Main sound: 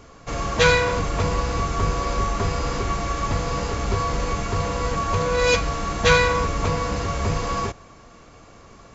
slide rail